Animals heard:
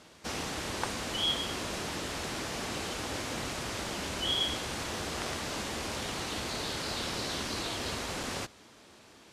Black-throated Blue Warbler, Ovenbird, Veery